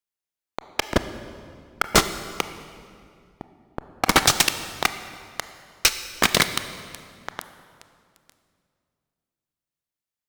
Crushing Pop Bottle
Crushing a plastic soda bottle.
plastic, crush, soda, trash, junk, garbage, pop, bottle